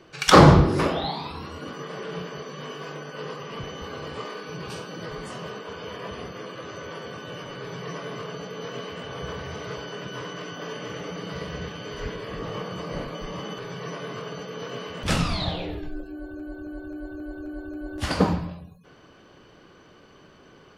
This was re-sampled from the original by pempi. The sound was cleaned from any noise (unfortunately the electrical hum disappeared) and edited in order to make it longer. Added some variations, so it doesn't sound too looped. The stereo channels of the original soundtrack were mixed in a single mono channel.
elevator, motor